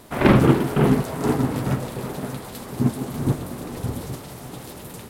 Thunder and rain, thunder far and nearer - ukkossade, ukkonen kauempana ja lahempana
field-recording, ukkonen, thunder, nature, sade, ei-prosessoitu, not-processed, editoitu, edited, rain